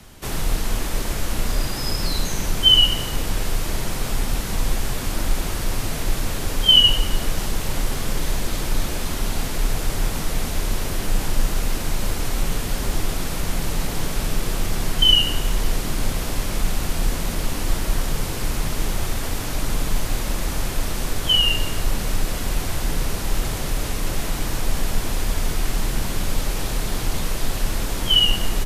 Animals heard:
Black-throated Green Warbler, Hermit Thrush